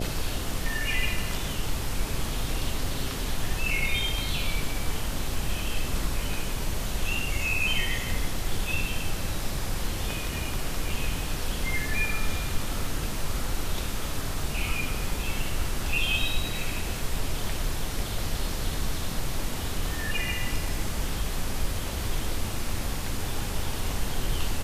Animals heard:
American Robin, Ovenbird, Wood Thrush